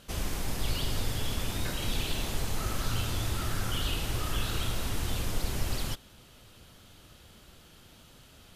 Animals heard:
American Crow, Eastern Wood pewee, Ovenbird, Red-eyed Vireo